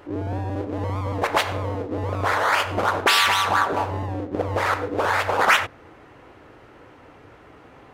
Micbl28rev4
Low, modulated hums with erratic zaps. Made on an Alesis Micron and processed.
zaps, synthesizer, micron, hum, alesis